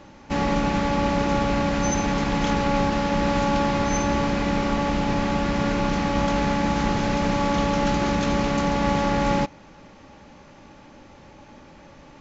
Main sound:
fan